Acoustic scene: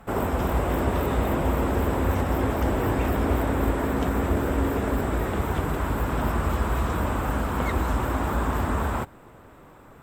park